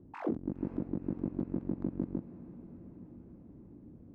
An 8 bit sound for a lifebar (or any other bar) fillage action
chiptune, 8bit, fill, arcade, lifebar, wave, retro, 8, 8-bit, chip, bit